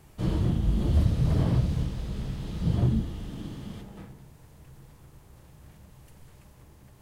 110819-cleaning horse
19.08.2011: twentieth day of ethnographic research about truck drivers culture. Padborg in Denmark. The truck base. Cleaning the truck after whole route. The last day of route, the last day of work. Process of cleaning the truck using karcher. Recorded inside the truck cab. I used the file title "cleaning horse" because truck drivers with who I had been working describe trucks without caravans as a horses.
field-recording, drone, truck, cleaning, swoosh, water, washing, truck-cab, noise